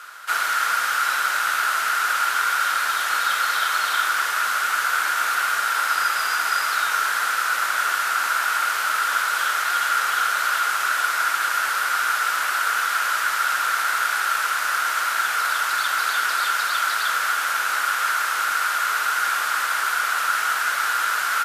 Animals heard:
Black-throated Green Warbler, Ovenbird